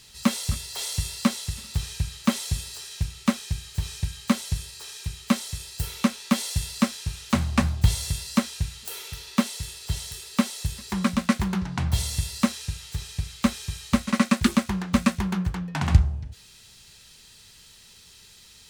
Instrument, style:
drum kit, rock